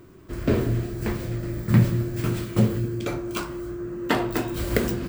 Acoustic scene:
elevator